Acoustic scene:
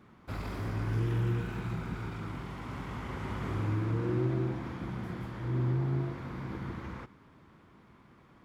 street